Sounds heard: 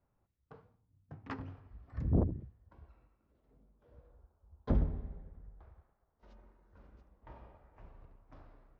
door open close, footsteps